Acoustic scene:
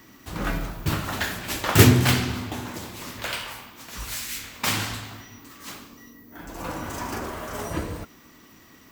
elevator